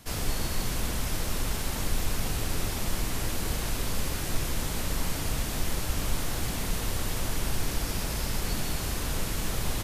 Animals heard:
Black-throated Green Warbler